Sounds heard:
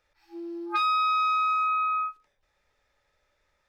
wind instrument and woodwind instrument, musical instrument, music